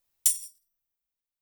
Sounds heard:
tambourine, percussion, musical instrument, music